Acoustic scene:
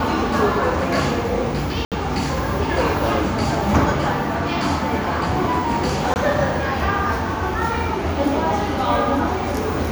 crowded indoor